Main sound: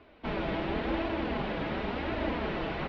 fan